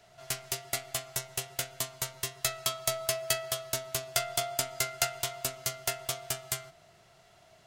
melodic string pluck